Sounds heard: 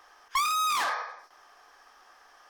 screaming, human voice